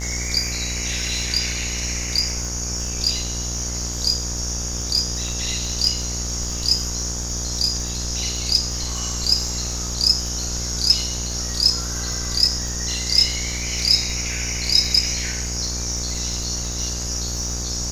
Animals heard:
Black-faced Antthrush, Buff-breasted Wren, Cobalt-winged Parakeet, Mealy Parrot, Plumbeous Antbird